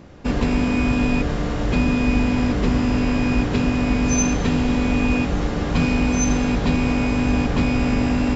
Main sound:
slide rail